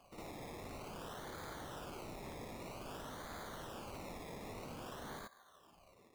Random Ghost, Shepard's Tone type of audio
ghostly, shepard